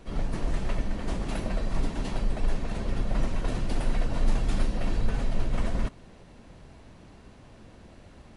Diesel Locomotive moving-20 cars-whistle blast
Diesel locomotive moving rather slowly with whistle. About 20 cars in tow. Whistle blows nearby and in distance.